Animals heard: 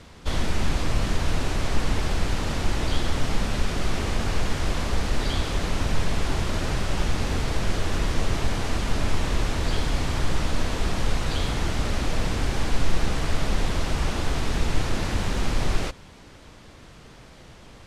Yellow-bellied Flycatcher